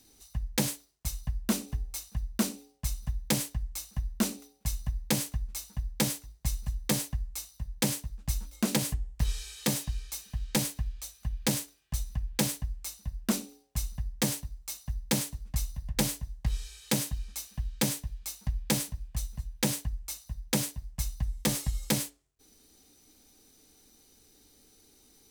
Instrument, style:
drum kit, pop